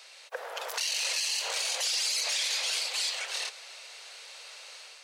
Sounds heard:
bird, wild animals, animal